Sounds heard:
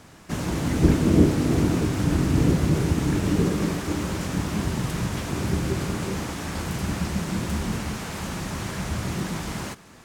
thunder, rain, thunderstorm, water